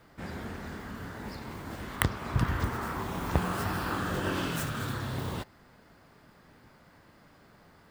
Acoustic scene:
residential area